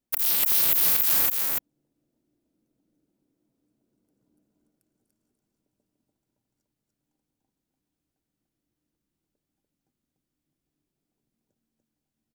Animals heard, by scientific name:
Pycnogaster jugicola